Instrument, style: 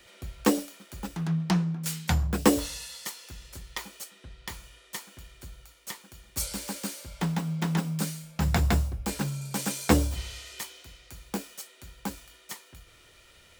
drum kit, latin